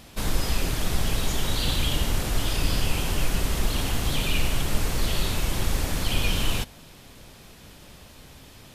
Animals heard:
Black-throated Green Warbler, Red-eyed Vireo